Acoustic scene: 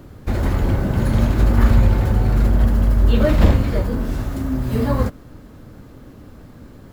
bus